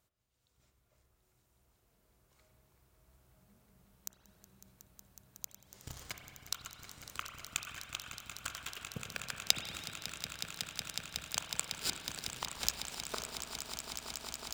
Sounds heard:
cutlery dishes, keyboard typing